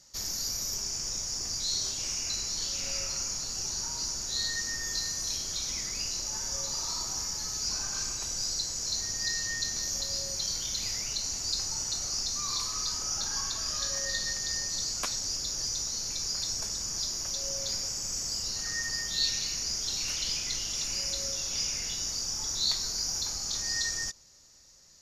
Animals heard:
Buff-throated Saltator, Gray-fronted Dove, Mealy Parrot, Screaming Piha